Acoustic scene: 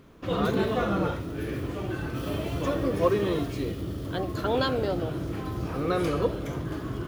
restaurant